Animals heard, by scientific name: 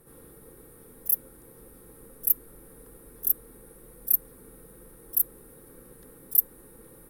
Pholidoptera fallax